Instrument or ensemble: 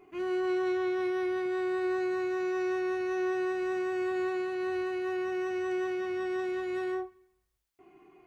cello